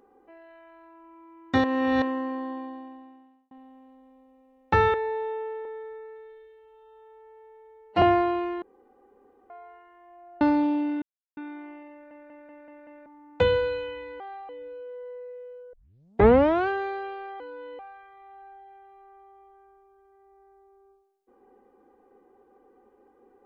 G Major MixoLydian